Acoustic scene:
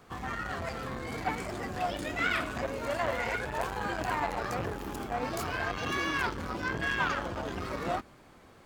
park